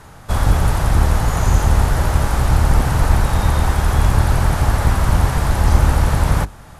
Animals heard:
Blue-winged Warbler